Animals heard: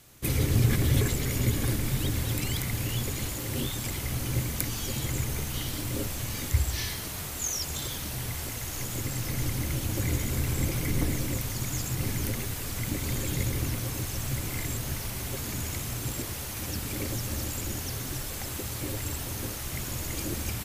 Blacksmith Lapwing, Egyptian Goose, Western Yellow Wagtail